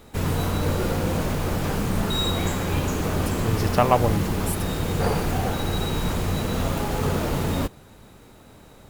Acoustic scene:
subway station